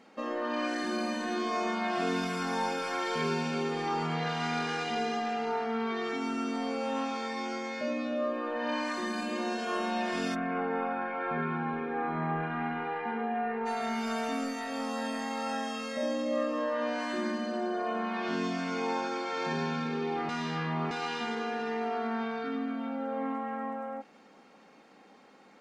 ambient type melody
Some type of tamboura preset on dexed.
melody, ambient, dx7, sound, melodic